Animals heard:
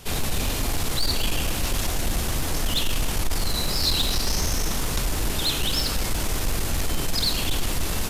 Black-throated Blue Warbler, Red-eyed Vireo